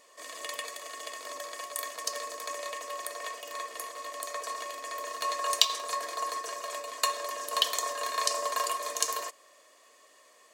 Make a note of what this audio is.
20110924 dripping.mono.06
dripping sound. Sennheiser MKH60, Shure FP24 preamp, PCM M10 recorder
rain, leak, dripping, tap, water, faucet